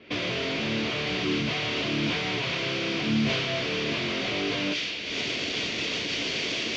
REV LOOPS METAL GUITAR 11
rythum guitar loops heave groove loops